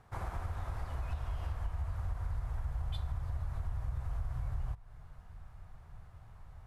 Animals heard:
Red-winged Blackbird